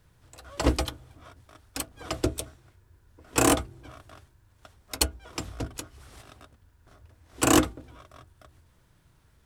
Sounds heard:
motor vehicle (road), vehicle